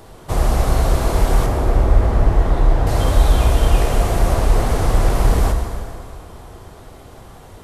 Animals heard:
Veery